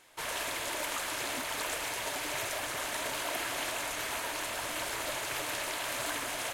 EXT small stream 3POV MS
Quad recording. Back MS from Zoom H2. 3 different perspectives of a small stream running. near dusk. 3 POVs are medium, close under wooden footbridge, closeup on water.
flowing, water, creek, stream, brook